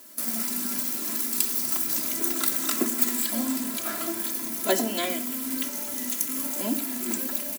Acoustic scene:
restaurant